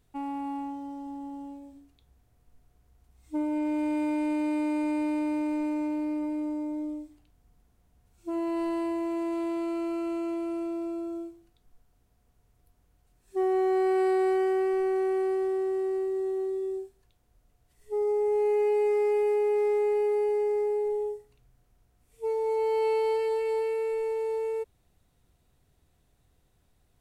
Scale by Duduk - Armenian double-reed wind instrument
Recorder: Zoom H4n Sp Digital Handy Recorder
Studio NICS - UNICAMP
armenia, duduk, escala